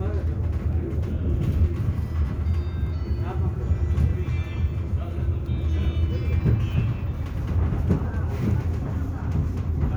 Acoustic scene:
bus